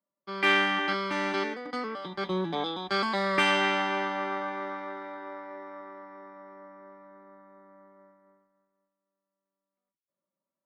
Guitar Riff 2
Electric guitar riff played with a Tom Anderson guitar.